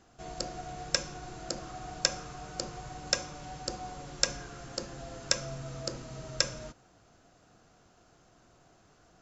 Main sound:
valve